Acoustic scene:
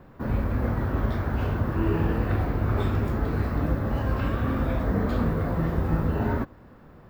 residential area